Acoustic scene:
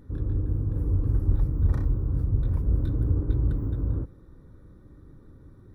car